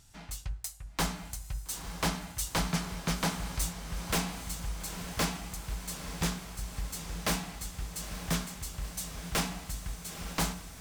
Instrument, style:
drum kit, rock